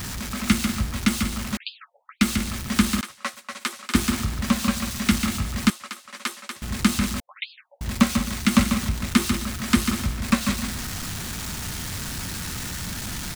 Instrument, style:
drum kit, neworleans